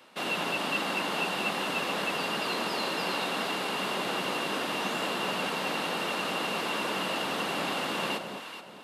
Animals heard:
Cabanis's Ground-Sparrow